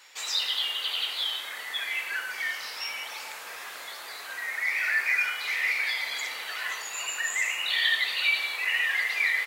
May dawn chorus recording taken in Whichford Wood, Oxfordshire, 5am. Blackbird and deer barking prominent. Recorded with Olympus LS-10, Sennheiser K6/ME66 and Sound Devices MixPre.